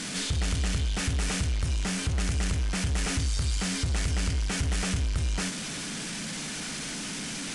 killdacop drums 136 07
Segmented group of loops from a self programmed drums.Processed and mixed with some effects.From the song Kill the cop
beat, drum, electronic, loop, rock